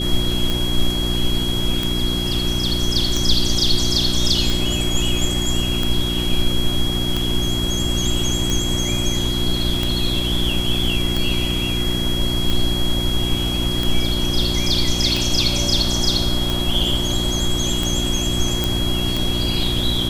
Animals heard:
Black-and-white Warbler, Ovenbird, Red-eyed Vireo, Rose-breasted Grosbeak, Veery